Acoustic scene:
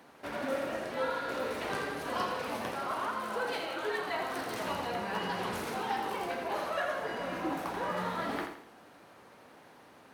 subway station